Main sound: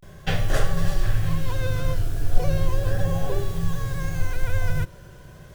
mosquito